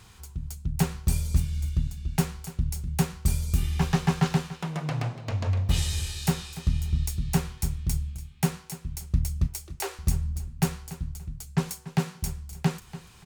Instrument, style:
drum kit, hiphop